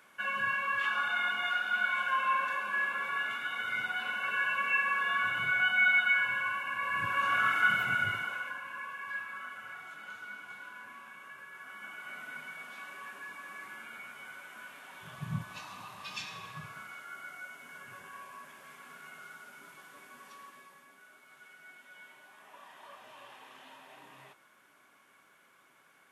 long gone siren
From the balcony of my apartment, you always hear the sounds of the crime and chaos of the city, here are a few sirens sweeping away in the night. A Sony stereo microphone connected to a iriver 799. Processed in DAW to remove some white noise.
urban, long-sweep, siren, city